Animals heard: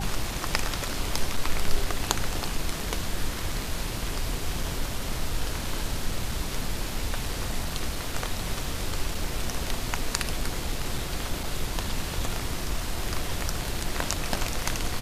Ovenbird